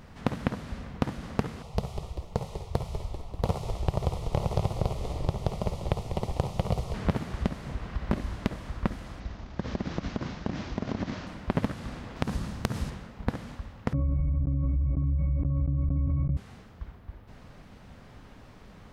Fireworks in a small valley, over a lake. Many burst of fireworks, and their decay.